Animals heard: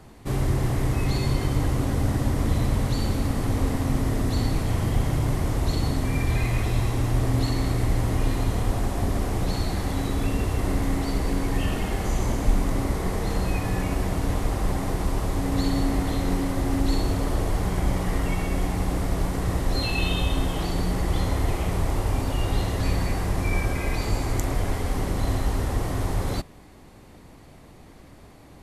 American Robin, Wood Thrush